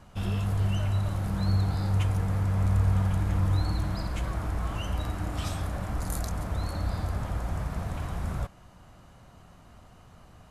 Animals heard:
Common Grackle, Eastern Phoebe, Red-winged Blackbird